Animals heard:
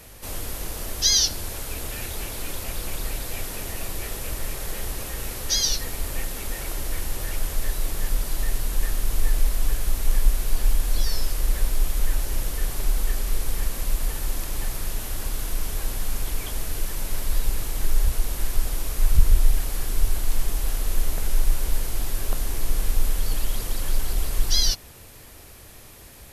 Hawaii Amakihi